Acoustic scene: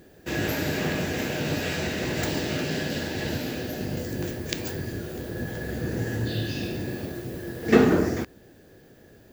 elevator